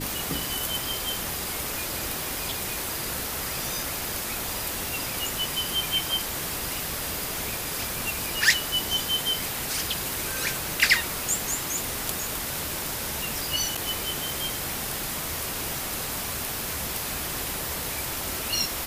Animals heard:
Red-cheeked Cordonbleu, Sulphur-breasted Bushshrike, White-browed Sparrow-Weaver